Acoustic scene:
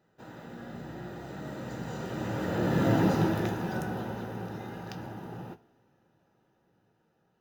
street